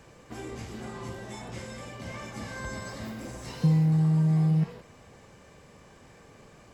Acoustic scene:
cafe